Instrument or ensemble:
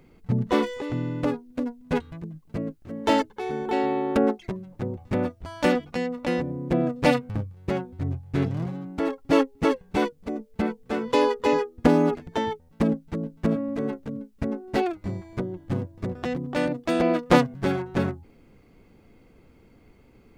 acoustic guitar